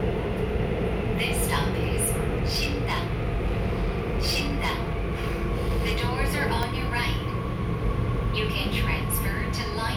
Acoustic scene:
subway